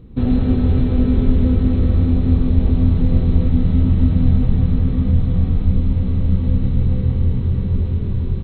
Scary WIndows XP shutdown
electronics, welcome-sound, Windows